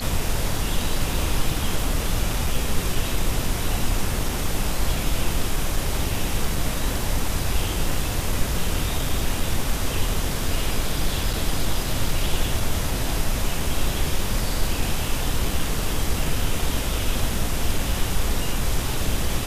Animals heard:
Ovenbird, Red-eyed Vireo